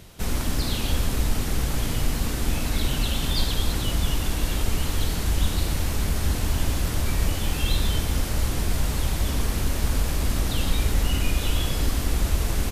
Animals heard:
Blue-headed Vireo, Swainson's Thrush, Unknown